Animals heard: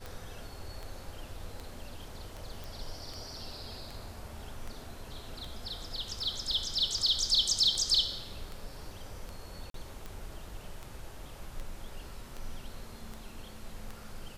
Black-throated Green Warbler, Ovenbird, Pine Warbler, Red-eyed Vireo